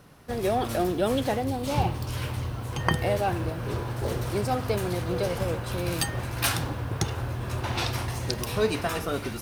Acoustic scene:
restaurant